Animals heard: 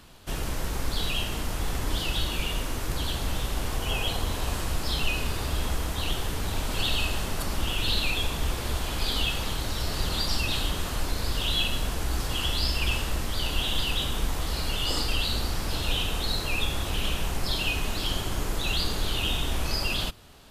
Red-eyed Vireo